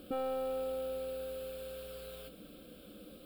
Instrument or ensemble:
piano